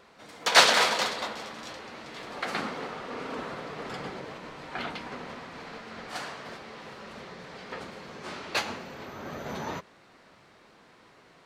Recorded on Marantz PMD661 with Rode NTG-2.
The sound of an industrial lift on a building site. The door clangs shut and then the lift moves away downwards.
industrial, metal, lift, construction, clang, door, field-recording, building, machine, chains, mechanical